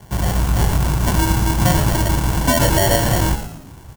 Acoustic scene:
subway